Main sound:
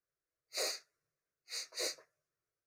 sniff